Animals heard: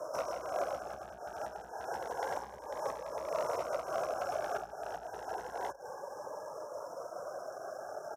Yellow-rumped Warbler